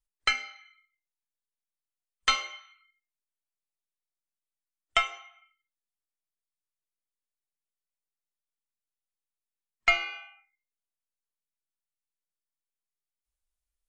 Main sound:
hammer